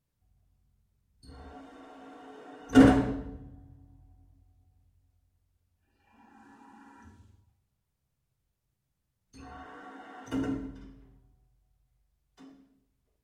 Water Hammer 01
Short water hammer from my kitchen sink. Mic was placed under the bathroom sink to give a distant perspective.
CAD E100S > Marantz PMD661.